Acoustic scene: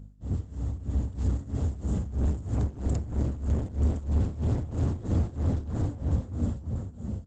bus